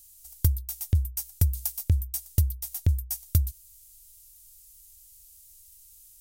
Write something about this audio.
part of kicks set
drum, electronica, kick, trance